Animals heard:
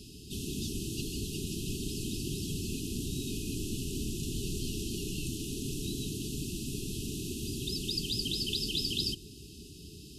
Erckel's Francolin, Hawaii Amakihi